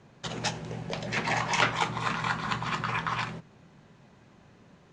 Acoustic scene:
restroom